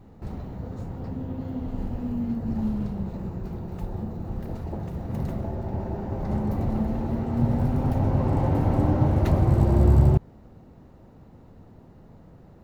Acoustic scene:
bus